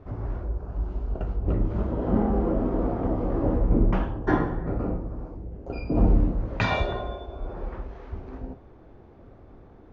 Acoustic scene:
elevator